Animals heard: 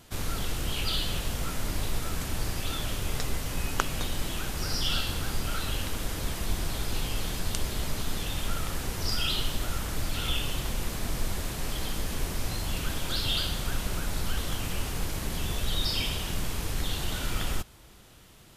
American Crow, Ovenbird, Red-eyed Vireo